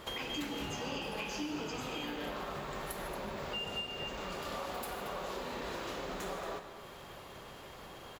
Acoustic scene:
subway station